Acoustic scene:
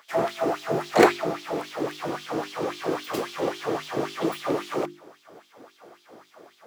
subway